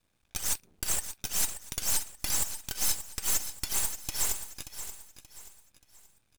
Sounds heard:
cutlery and silverware, domestic sounds and home sounds